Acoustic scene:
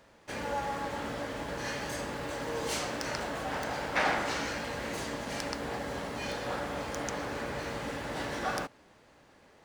restaurant